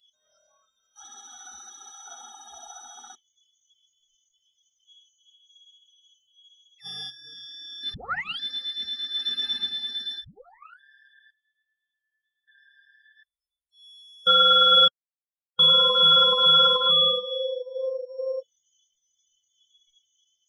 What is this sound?
op-9 strange phonecall
Some random FM effects with sinusoidal sounds.